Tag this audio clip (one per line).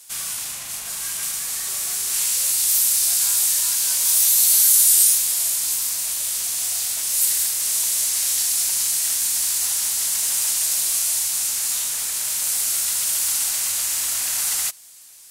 medium
station
traffic
Africa
Uganda
city
gas
slow
crowd